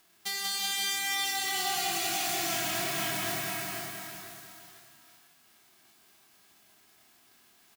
Guitar swell 2
Guitar swell made with a Tokai Strat and using a pod xt. Delay.
90bpm, A, Guitar, Key, Noise, Pod, Strat, Swell, xt